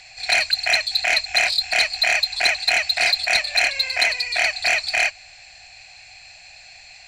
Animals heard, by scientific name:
Dendropsophus nanus, Physalaemus albonotatus, Scinax fuscovarius